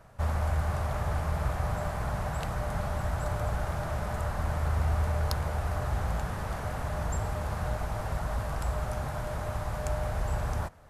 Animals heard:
unidentified bird